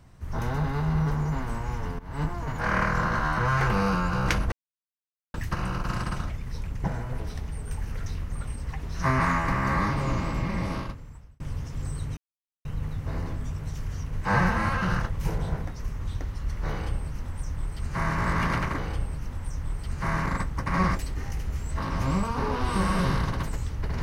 Boat Ramp
Large metal wheel rolling on a track supporting the loading ramp of an old ferry boat. Recorded with a Sony MZ-RH1 Mini disc and unmodified Panasonic WM-61 electret condenser microphone capsules.
ramp, gate, dock, boat, loop, door, creaking, field-recording, creak, ferry